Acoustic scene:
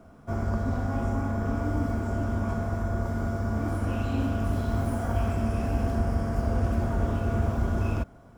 subway station